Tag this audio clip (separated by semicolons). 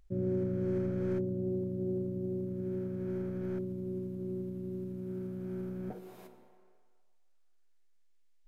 Looping; Drums; Ambiance; Loop; commercial; Cinematic; atmosphere; Piano; Ambient; Ambience; Sound-Design